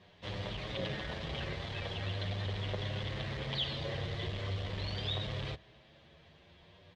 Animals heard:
Erckel's Francolin, Eurasian Skylark, Hawaii Amakihi